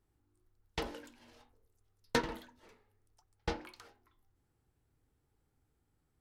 Bucket Full of water on hard surface hit Close
Bucket, water, hit